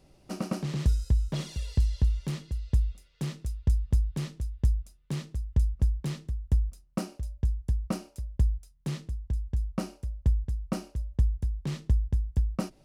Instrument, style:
drum kit, rock